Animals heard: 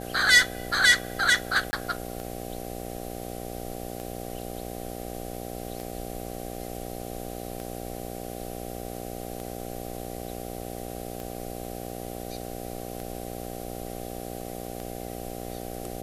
Erckel's Francolin, Hawaii Amakihi, House Finch